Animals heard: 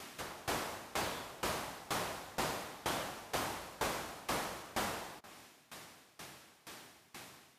Red-eyed Vireo